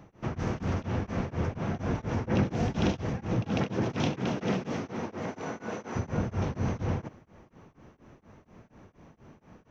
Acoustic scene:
bus